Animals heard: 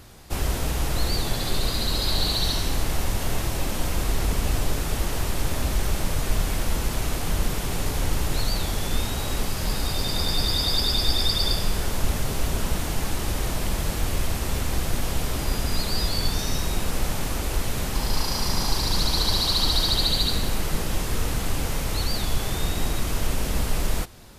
Black-throated Green Warbler, Eastern Wood pewee, Pine Warbler, Red Squirrel